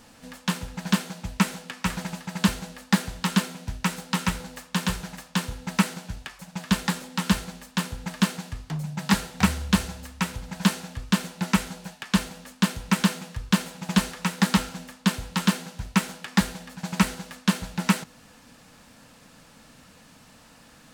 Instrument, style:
drum kit, neworleans